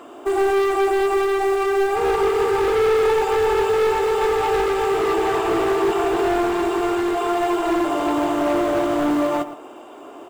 Similar to ambient beat 1 but less happy